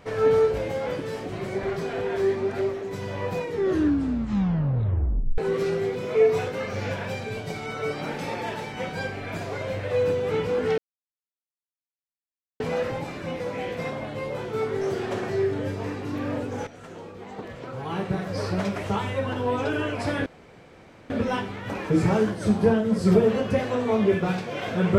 Sct Hans irish song 2012-06-23
The celebration of mid summer continues inside a large tent, where two musicians entertain with some very nice irish folk music.